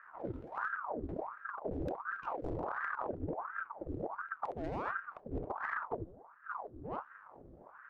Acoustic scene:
residential area